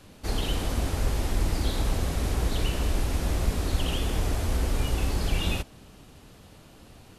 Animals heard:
American Robin, Red-eyed Vireo